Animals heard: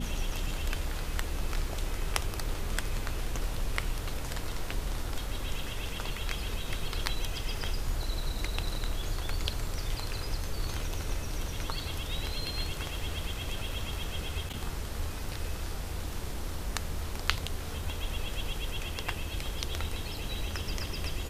Eastern Wood pewee, Red-breasted Nuthatch, White-breasted Nuthatch, Winter Wren